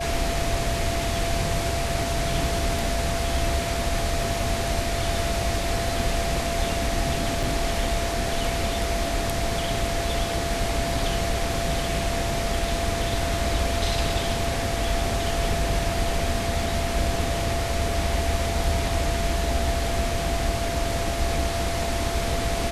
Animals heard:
Red-eyed Vireo